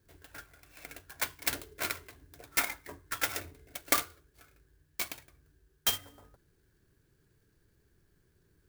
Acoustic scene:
kitchen